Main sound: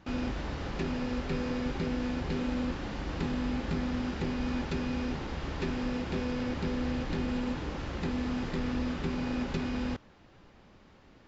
slide rail